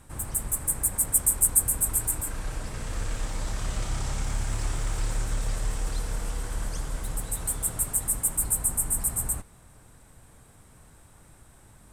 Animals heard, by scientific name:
Yoyetta celis